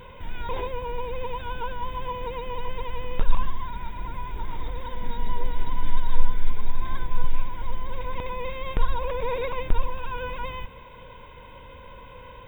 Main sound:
mosquito